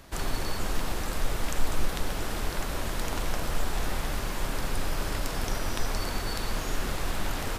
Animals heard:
Black-throated Green Warbler